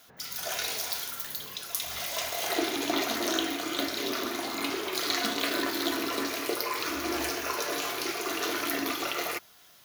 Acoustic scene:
restroom